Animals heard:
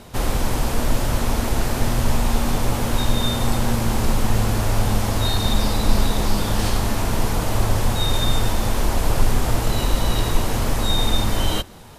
American Goldfinch, Black-capped Chickadee, Blue Jay